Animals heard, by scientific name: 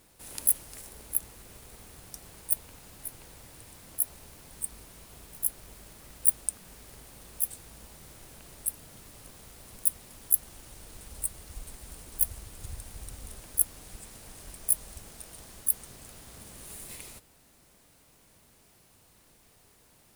Pholidoptera griseoaptera